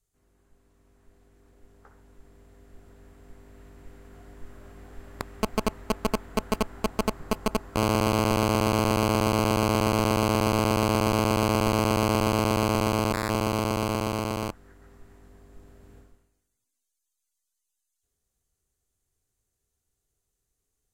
cell phone interference with speaker
The sound of and interference between a phona and a speaker.
phone, interference, UPF-CS13, campus-upf, speaker